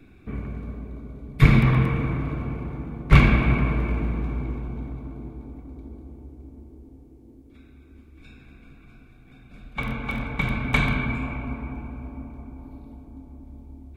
Picking at a Giant Fan
This is the sound of a contact mic attached to a giant fan while I picked on the grill. It's pretty crazy and dark-sounding. Zoom H4N.